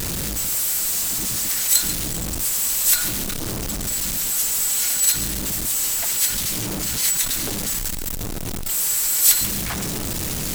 slinky Copy
coil, thrill, impact, evil, coins, machine, ghost, sac, garcia